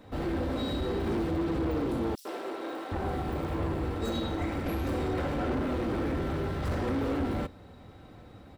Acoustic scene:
subway station